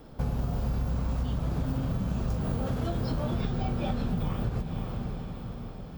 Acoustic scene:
bus